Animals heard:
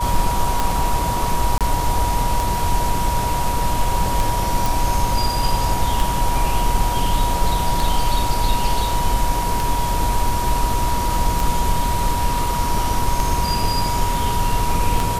Black-throated Green Warbler, Ovenbird, Scarlet Tanager